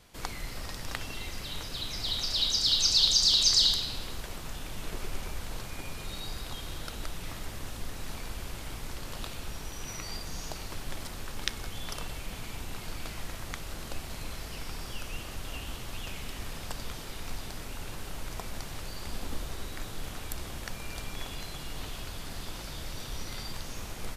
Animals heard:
Black-throated Blue Warbler, Black-throated Green Warbler, Eastern Wood pewee, Hermit Thrush, Ovenbird, Scarlet Tanager